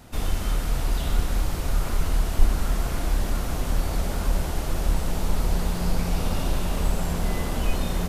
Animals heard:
American Crow, Blue-headed Vireo, Hermit Thrush, Northern Parula, Red-winged Blackbird